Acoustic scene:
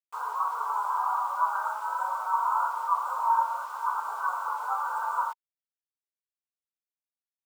cafe